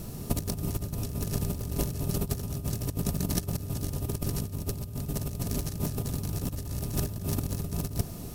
The hum of a domestic air cleaner. Recorded from the exhaust vent. The sound consists of the air stream, propeller and electrical arcing of the corona wire.